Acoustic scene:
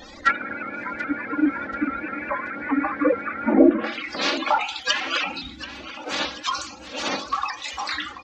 restroom